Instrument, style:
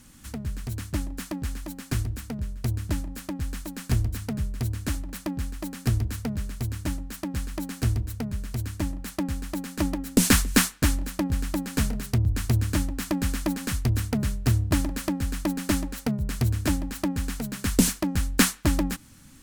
drum kit, latin